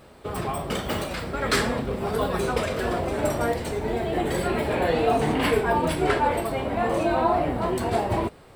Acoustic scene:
restaurant